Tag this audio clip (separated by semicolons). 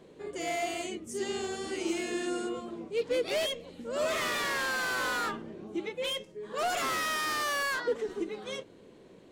birthday; chant; female; ghent; voice